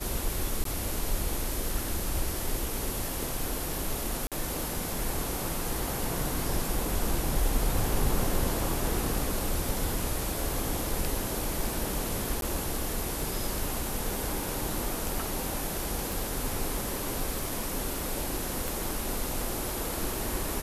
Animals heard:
Hawaii Amakihi